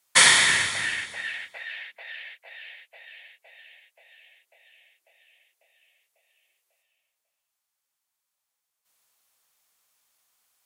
some crash with a squeel behind it. used in house and tech.